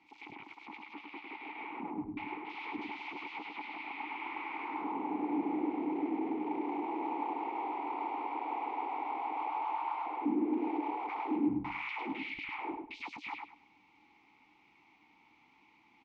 Evolving delay feedback loop
Pure nonsense. Lovely textures to be abused creatively. Made with SoundToys' Echoboy Jr.